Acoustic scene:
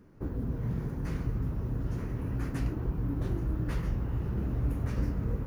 subway station